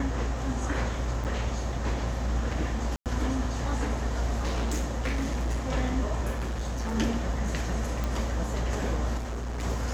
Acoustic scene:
subway station